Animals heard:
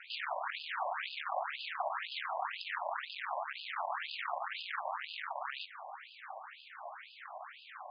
Black-capped Chickadee